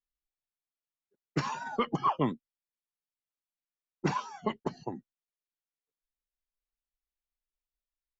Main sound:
cough